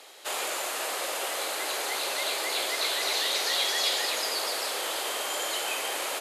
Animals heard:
Ovenbird